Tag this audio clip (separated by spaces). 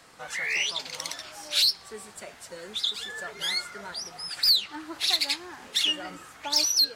Exotic singing Superb Starling bird